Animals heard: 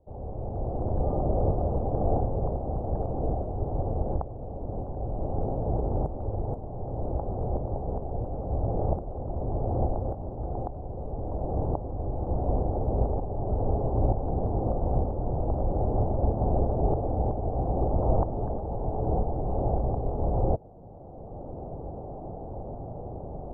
Canada Goose